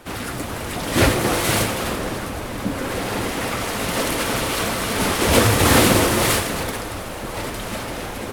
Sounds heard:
waves and surf, ocean, water